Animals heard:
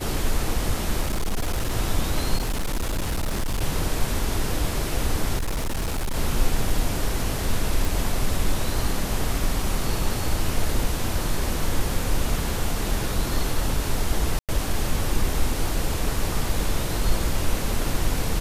Black-throated Green Warbler, Eastern Wood pewee